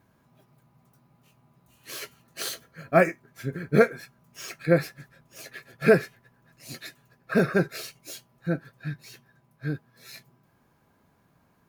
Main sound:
sniff